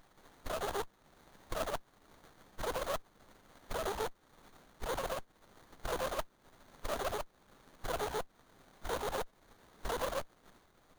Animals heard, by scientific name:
Ephippigerida areolaria